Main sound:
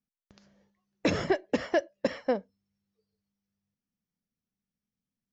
cough